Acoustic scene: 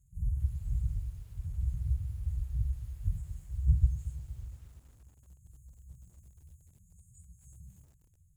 park